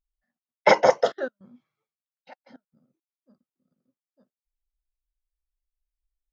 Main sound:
throat clearing